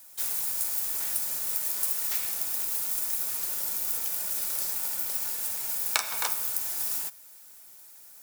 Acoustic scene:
restaurant